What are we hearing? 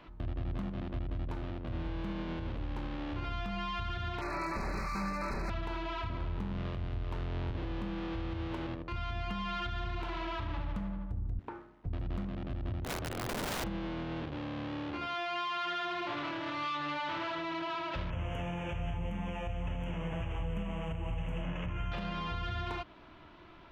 Tribal Sci-Fi
What was originally supposed to be a sci-fi track, ended up with a tribal drum loop which I couldn't remove, though might as well complete it. So this is the next entry, and temple run\boss-battle esque upload. Hope you enjoy.
As always, I offer free edits to my tracks and open for commissions.
predator, choir, drums, combat, guitar, army, chorus, Scifi, heavy, industrial, run, alien, action, boss-music, horror, music, jungle, boss, suspense, medieval, war, loop, battle, Tribal, danger, Sci-Fi, adventure, metal, explore, thriller